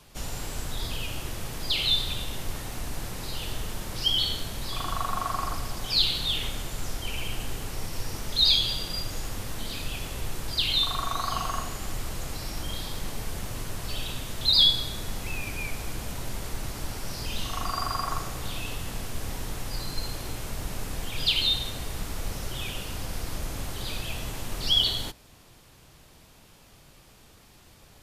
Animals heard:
Black-throated Blue Warbler, Black-throated Green Warbler, Blue-headed Vireo, Hairy Woodpecker, Red-eyed Vireo, Unknown